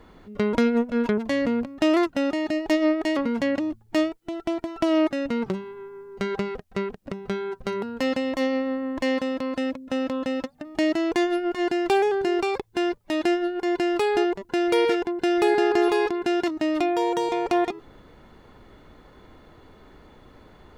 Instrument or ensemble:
acoustic guitar